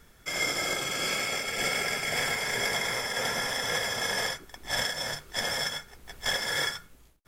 This is two slabs of concrete , one on top of the other, and scraped together. Brings to mind a stone tomb being opened (or a concrete coffin)
slab, cement, sliding, tomb, scraping, concrete